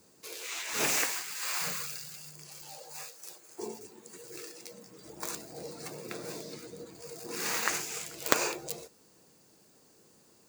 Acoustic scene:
elevator